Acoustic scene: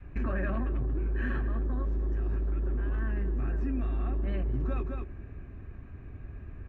car